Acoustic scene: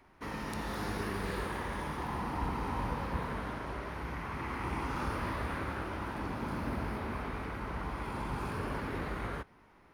street